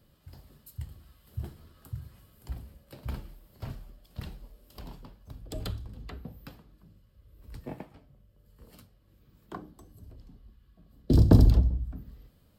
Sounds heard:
door open close, footsteps